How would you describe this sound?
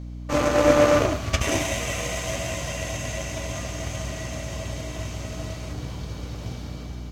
Tilt Train Compressor
Recording of a compressor working underneath a tilt train.
Recorded using the Zoom H6 Stereo Shotgun module.